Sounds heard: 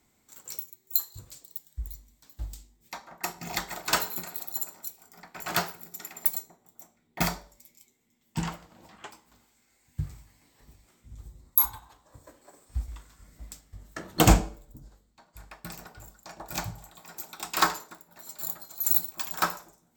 door open close, footsteps, keychain